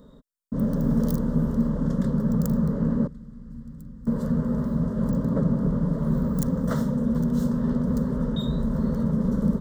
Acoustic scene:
bus